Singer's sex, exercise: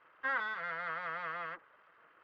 male, arpeggios